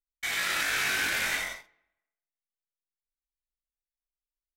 I made a jumpscare out of this file.
I put a few filters on it and made it sound more FNAF like so if you like that or if you need a robotic jumpscare sound (meaning tiny characters obviously) then this can work I guess.
fnaf, horror, jumpscare, monster, robotic, scary, scream, screaming, screams